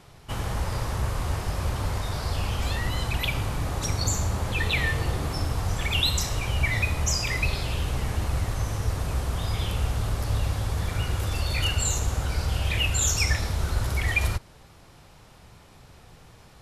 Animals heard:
Gray Catbird